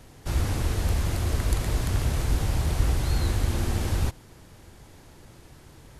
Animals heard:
unidentified bird